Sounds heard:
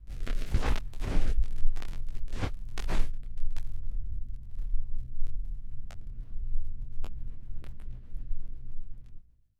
crackle